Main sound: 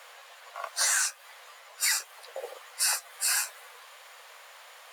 sniff